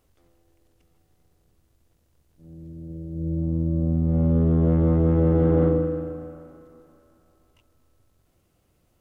See 1 through 5 if you haven't. The intent was to create an eerie noise by recording feedback noise from the amp using a guitar. Mission accomplished.
amp, feedback, guitar, hum, noise, tone